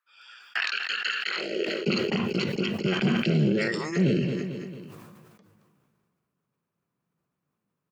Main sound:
throat clearing